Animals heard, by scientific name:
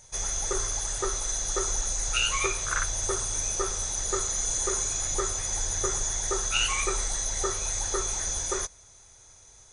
Boana albomarginata, Boana faber, Phyllomedusa distincta